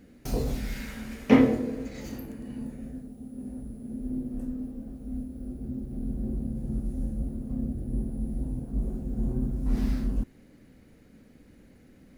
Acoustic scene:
elevator